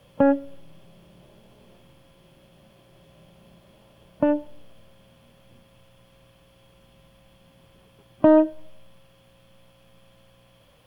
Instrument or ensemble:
electric guitar